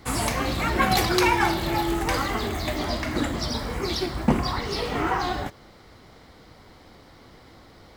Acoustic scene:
park